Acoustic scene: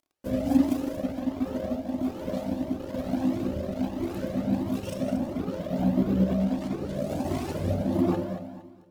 bus